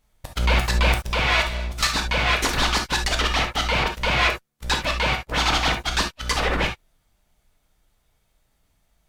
93bpm jackgarrison scratch dubs1
Here is a scratch track for taking apart and adding to an audio composition. The actual sample is 'HUAH!' It sounds like a crash sample.